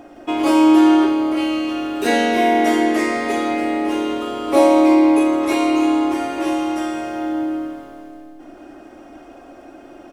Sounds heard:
harp, musical instrument, music